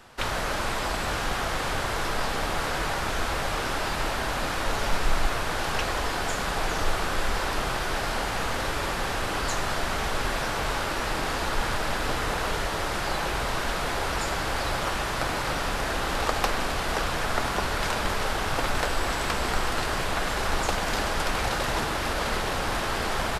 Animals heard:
Rufous-capped Warbler